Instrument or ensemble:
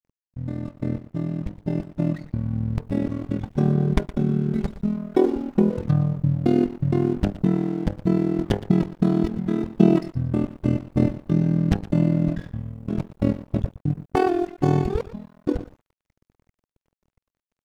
acoustic guitar